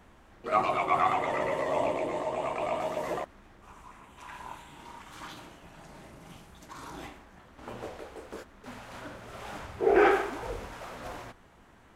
Aquarium - Seal Vocalizations
Recorded in stereo with a Zoom H6. Various seal sounds and vocalizations initiated by a trainer at a demonstration in an aquarium.